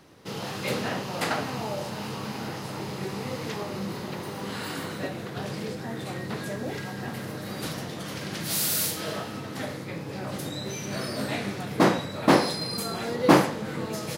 Coffee Shop Ambiance
Sitting in a coffee shop (inside a book store).
ambiance, binaural, coffee-shop, espresso, field-recording